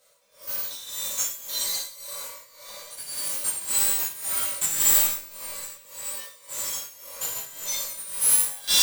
cinestory9shipbridge2
ambience, ambient, atmosphere, background, bridge, dark, deep, drive, drone, effect, electronic, emergency, energy, engine, future, futuristic, fx, hover, impulsion, machine, noise, pad, Room, rumble, sci-fi, sound-design, soundscape, space, spaceship, starship